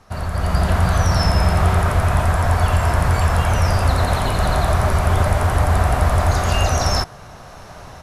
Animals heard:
Red-winged Blackbird, Song Sparrow, Swamp Sparrow